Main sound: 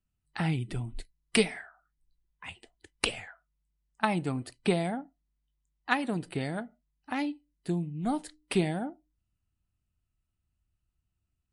speech